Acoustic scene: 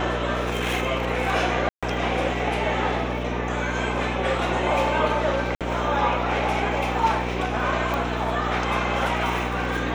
cafe